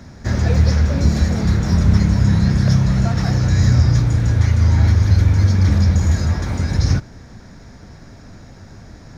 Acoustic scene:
street